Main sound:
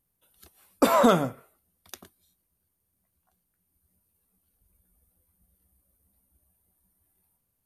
cough